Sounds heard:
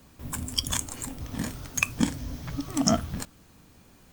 chewing and mastication